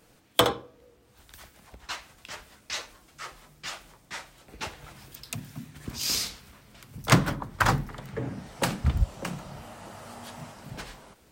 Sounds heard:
cutlery dishes, footsteps, window open close